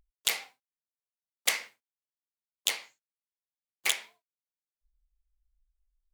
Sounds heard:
finger snapping, hands